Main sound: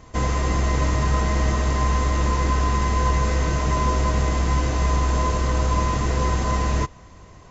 fan